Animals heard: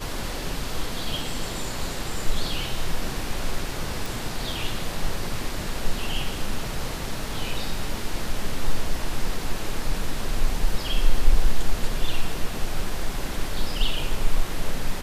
Golden-crowned Kinglet, Red-eyed Vireo